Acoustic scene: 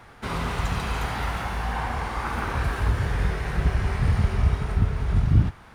street